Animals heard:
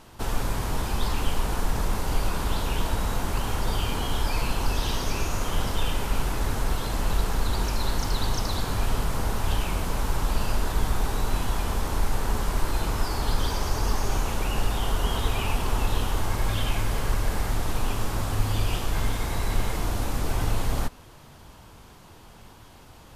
American Robin, Black-throated Blue Warbler, Eastern Wood pewee, Ovenbird, Red-eyed Vireo